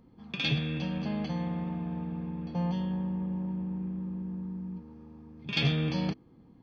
Clean Guitar #28 - Celtic Vibe
Acoustic, Acoustic-Guitar, Background, Calm, Celtic, Chill, Chords, Cinematic, Clean, Electric, Electric-Guitar, Fantasy, Film, Game, Guitar, Instrumental, Medieval, Melancholic, Melody, Minimal, Mood, Movie, Music, Slow, Solo, Solo-Guitar, Soundtrack, Vibe